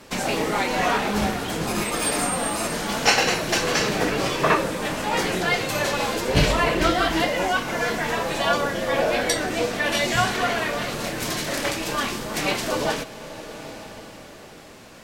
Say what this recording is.
restaurant diner busy entrance cash, kitchen Montreal, Canada
busy, Canada, cash, diner, entrance, kitchen, Montreal, restaurant